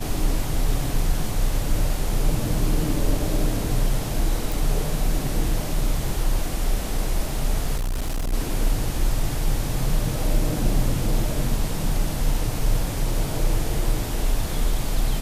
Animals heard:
Purple Finch